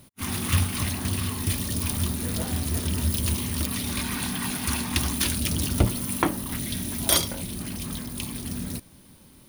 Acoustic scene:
kitchen